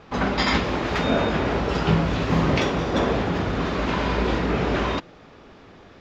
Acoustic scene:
restaurant